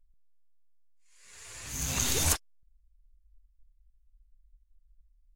Laser Sword Turn Off 1
Sci-fi laser sword sound effects that I created.
To record the hissing sound that I added in the sound effect, I ran the bottom of a cooking pan under some water, and then placed it on a hot stove. The water hissed as soon as it hit the hot stove top, making the hissing sound.
Hope you enjoy the sound effects!